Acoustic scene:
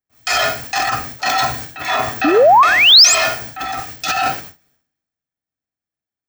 kitchen